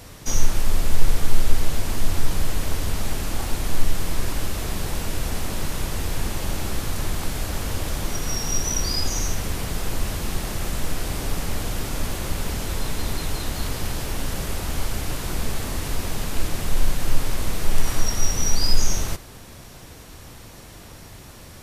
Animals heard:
Black-throated Green Warbler, Yellow-rumped Warbler